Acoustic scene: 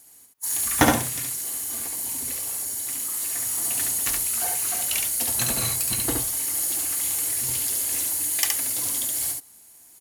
kitchen